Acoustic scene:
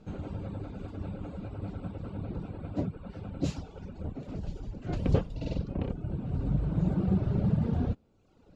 bus